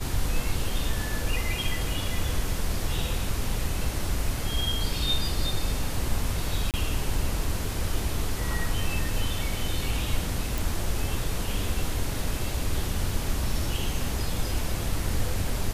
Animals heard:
Hermit Thrush, Red-breasted Nuthatch, Red-eyed Vireo